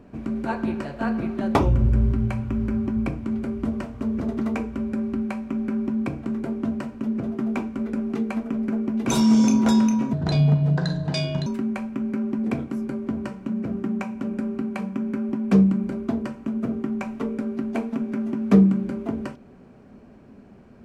Mridangam in electroacoustic music
This is a recording made in a rehearsal session for an electroacoustic orchestra, where a mridangam is played throughout against the backdrop of an ambient soundscape of electro-acoustic orchestra.